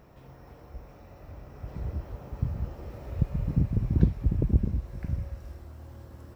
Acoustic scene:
residential area